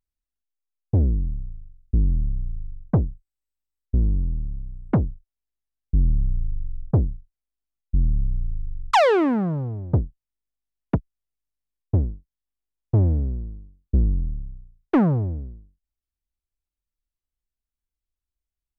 MOOG 32 ANALOG KICK SAMPLE CHAIN x 16
octatrack analog sample chain drum percussion drums